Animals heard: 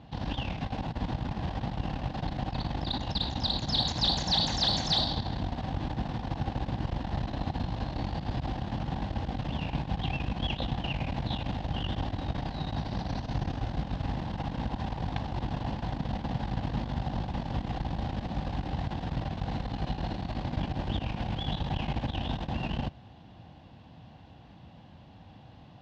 Black-throated Blue Warbler, Ovenbird, Prairie Warbler, Scarlet Tanager